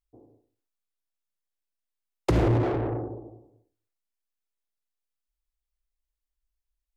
Rapid Fire, semi-auto fire and single shot. Lots of distortion :)
This is with a synth.
Gunshots, DistortedSound, SynthGunshot